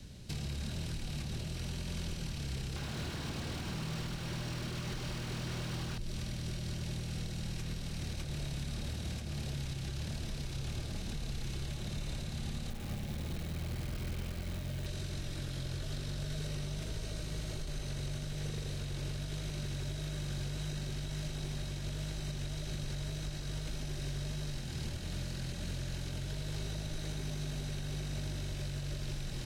Thailand longboat rattly motor on board drive slowly for a while, then gently rev at the end LEFT SIDE OFFMIC RIGHT SIDE ONMIC
boat, field-recording, longboat, motor, onboard, Thailand